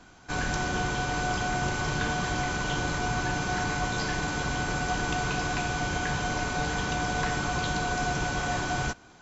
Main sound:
pump